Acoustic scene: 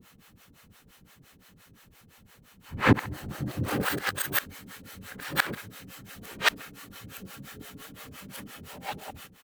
kitchen